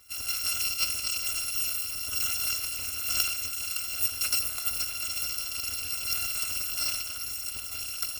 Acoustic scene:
crowded indoor